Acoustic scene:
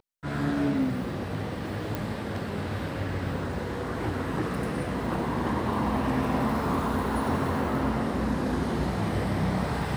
residential area